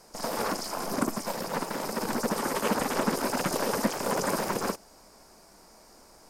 Cappuccino machine frothing (steaming) milk. Some gurgles and bubbles, lots of steam sound. Recorded with Alesis ProTrack / iPod Touch using built in stereo mics.